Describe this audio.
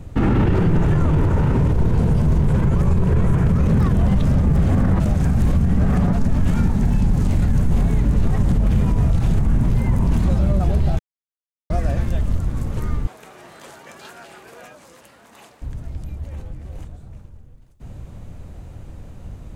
Aeroplane (on the street, with traffic and small crowd)
aeroplane, field-recording, transportation